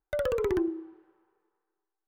Rainforest Flurry 2
Descending percussive melody.
Asset, Percussive, Tropical, Virtual-instrument